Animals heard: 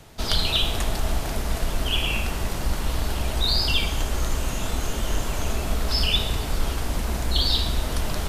Black-and-white Warbler, Red-eyed Vireo